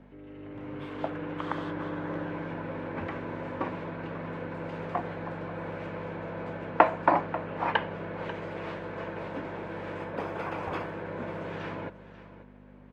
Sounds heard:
cutlery dishes, microwave, wardrobe drawer open close